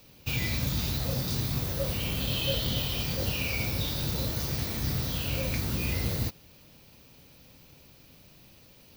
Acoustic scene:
park